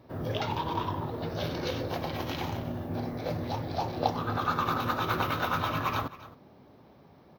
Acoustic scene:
restroom